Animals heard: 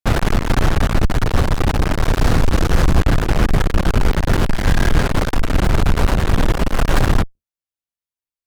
Black-throated Blue Warbler, Wood Thrush